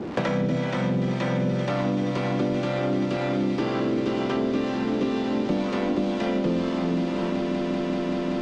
Jazz-E Piano
This is a jazz style piano loop created using Korg M1.